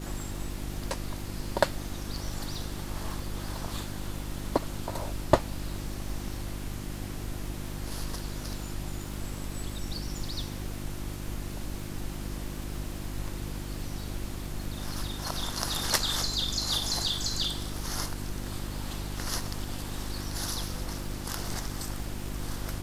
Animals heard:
Golden-crowned Kinglet, Magnolia Warbler, Ovenbird